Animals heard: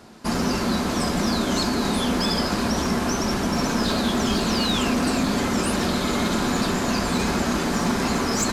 Rufous-collared Sparrow